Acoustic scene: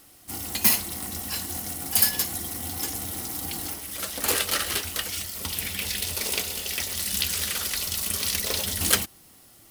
kitchen